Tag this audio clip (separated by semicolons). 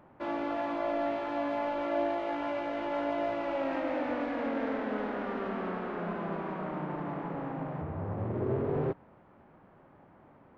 Air; alarm; Army; Bomb; design; Distance; Effect; FX; Game; High; Movie; Quality; Raid; sfx; Siren; sound; War; WW2